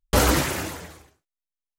synthesized with the various open source softsynths on linux